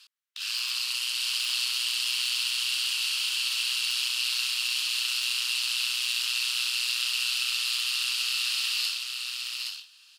ten seconds of a working epilator, no background noises
female, machine, epilator, engine, electricity